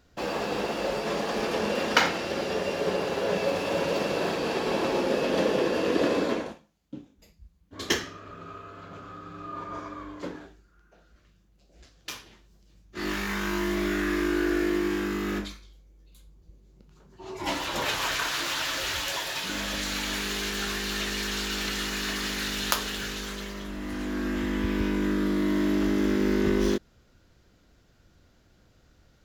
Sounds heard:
coffee machine, footsteps, light switch, toilet flushing